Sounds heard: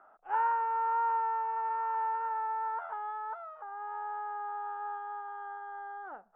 screaming, human voice